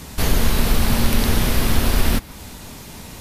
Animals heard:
Nashville Warbler